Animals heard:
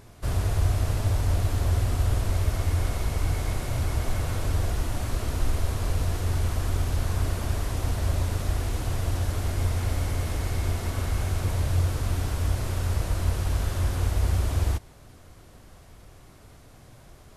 White-breasted Nuthatch